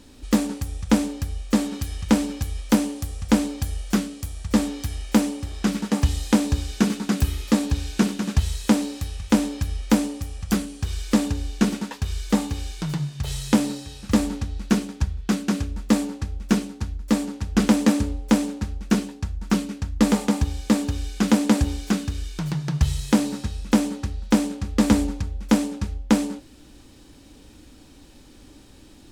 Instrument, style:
drum kit, rock